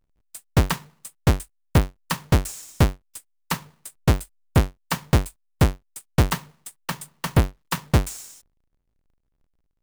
Hip-Hop Drum Loop - 171bpm
Hip-hop drum loop at 171bpm